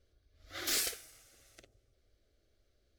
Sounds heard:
fireworks, explosion